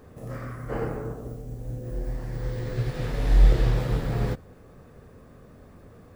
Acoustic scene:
elevator